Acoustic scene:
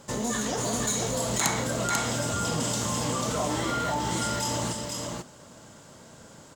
cafe